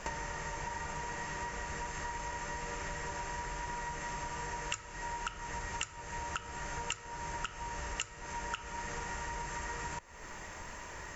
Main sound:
valve